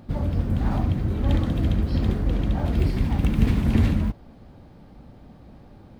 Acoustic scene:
bus